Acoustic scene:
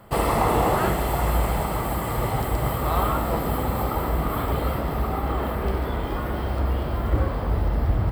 subway station